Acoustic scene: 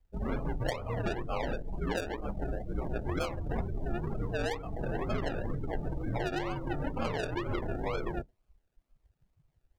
crowded indoor